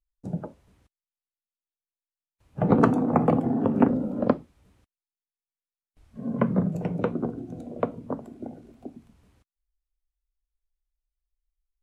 Rolling Ball Wood Floor - Various
A metal ball rolling across a wooden floor at various speeds.
wood, metal, roll, rolling, labyrinth, ball, foley, floor